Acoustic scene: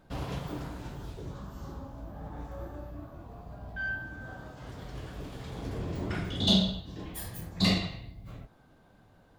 elevator